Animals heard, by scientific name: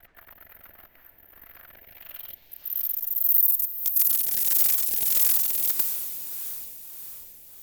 Calliphona koenigi